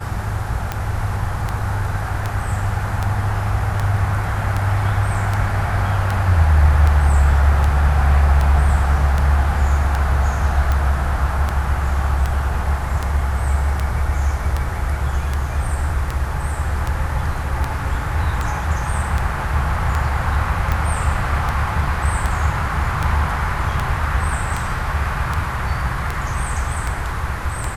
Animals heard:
Northern Cardinal, unidentified bird